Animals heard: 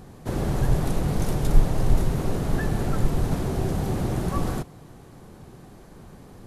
Canada Goose